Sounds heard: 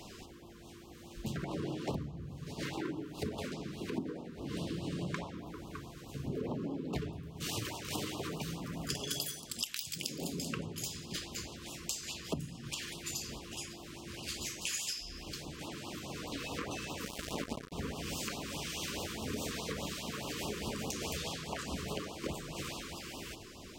keychain, wardrobe drawer open close